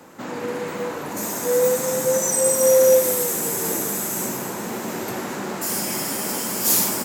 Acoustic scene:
street